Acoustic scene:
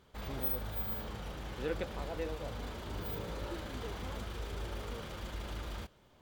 street